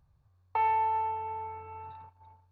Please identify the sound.
Piano a4 sound
sound of a4 piano key
a, a4, normal, note, piano, short